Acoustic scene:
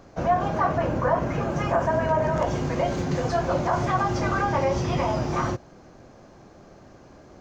subway